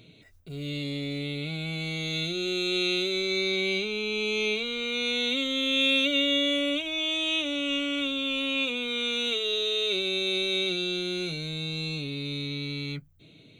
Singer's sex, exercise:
male, scales